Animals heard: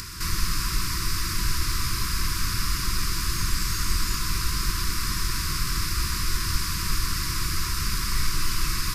Blackburnian Warbler